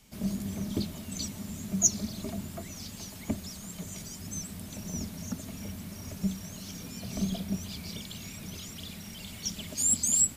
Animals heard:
Red-cheeked Cordonbleu, Tawny-flanked Prinia